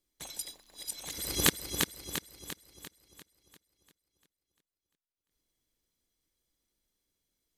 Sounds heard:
shatter, glass